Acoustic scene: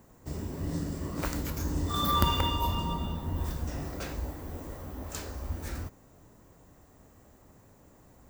elevator